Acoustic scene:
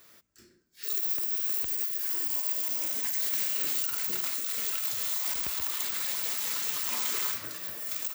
restroom